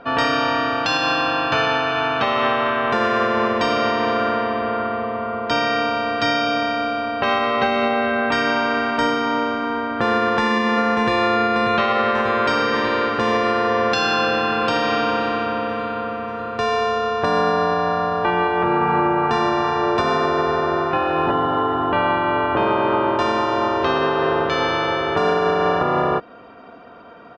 America The Beautiful (Maas-Rowe Digital Carillon Player)
Here is the final Maas-Rowe DCP Song. America The Beautiful. This song is pretty good as well, and sounds beautiful on these chimes. I hope you've enjoyed these beautiful church bell songs. Oh, and stay tuned in December, because I have one more song from the DCP that I will be uploading. It's a Christmas song, so I want to wait until December to upload it. So be sure to follow me and check back for when I post it. Hope you guys are doing well, and I'll talk to you all soon. Bye :)
Carillon-Chimes, Church-Bells